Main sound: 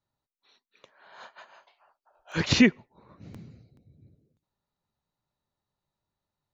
sneeze